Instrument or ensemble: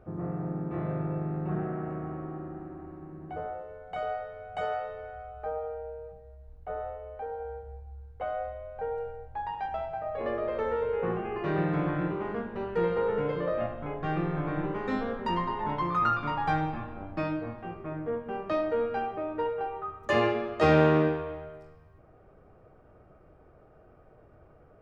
solo piano